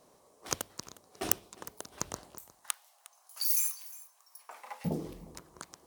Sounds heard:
keyboard typing, keychain